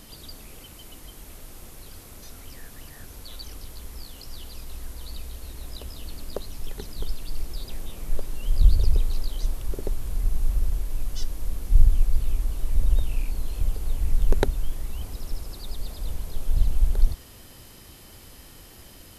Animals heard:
Eurasian Skylark, Hawaii Amakihi